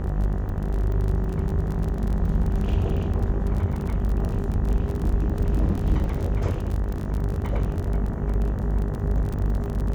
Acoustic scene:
bus